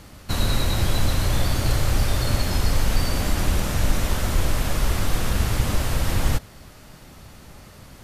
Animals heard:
Winter Wren